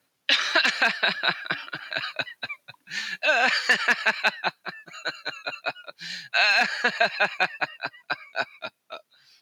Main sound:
laughter